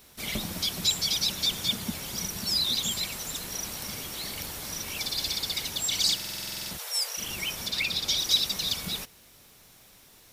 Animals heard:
Mariqua Sunbird, Scarlet-chested Sunbird, Slate-colored Boubou